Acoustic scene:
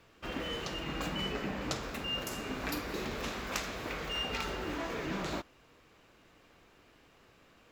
subway station